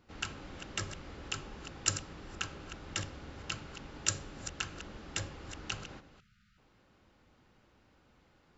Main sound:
valve